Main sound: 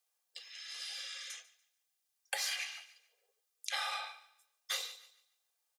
sneeze